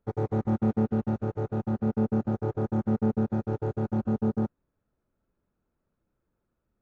Violin loop2
a violin loop